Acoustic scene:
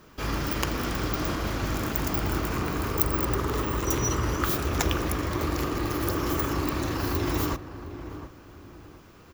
street